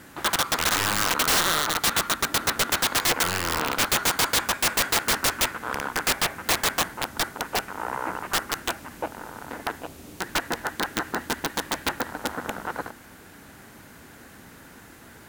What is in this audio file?
fulmars June2006
sony ecm-ms907,sony mindisc; fulmars landed beside the microphone
fieldrecording, fulmars, nature